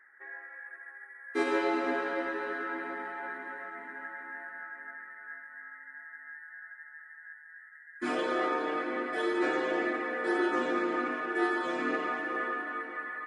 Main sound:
bell